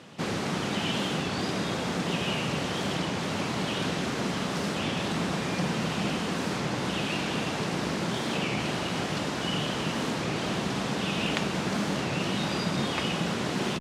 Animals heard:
Hermit Thrush, Red-eyed Vireo